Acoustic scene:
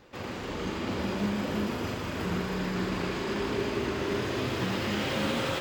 street